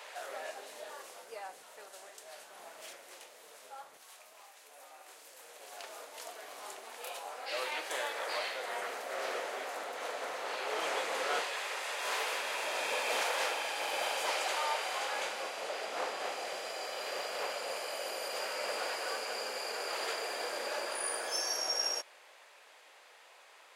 London Underground - London Bridge Station
A recording I captured from the perspective of a platform at London Bridge station underground in M/S with my sure MV88.